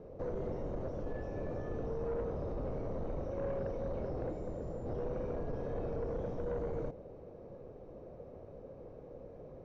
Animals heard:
Black-billed Thrush, Great Antshrike, Little Tinamou, Undulated Tinamou, White-winged Becard